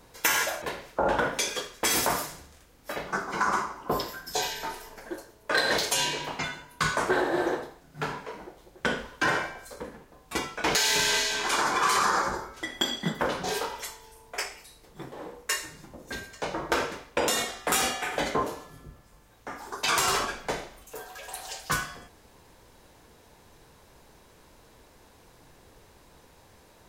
ambience foley kitchen
foley, kitchen, ambience